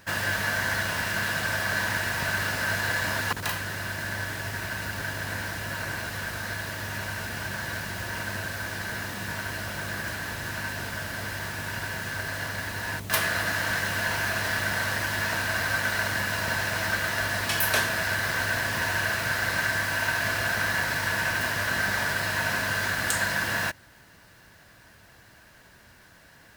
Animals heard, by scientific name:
Leptophyes albovittata